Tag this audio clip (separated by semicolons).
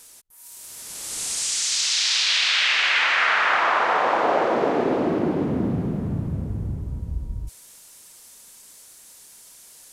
atmosphere; techno